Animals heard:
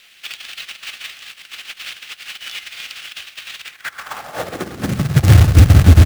Winter Wren